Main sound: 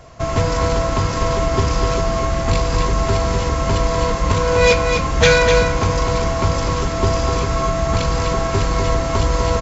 slide rail